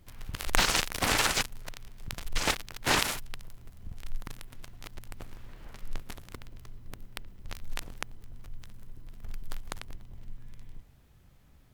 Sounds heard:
crackle